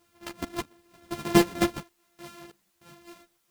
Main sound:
laughter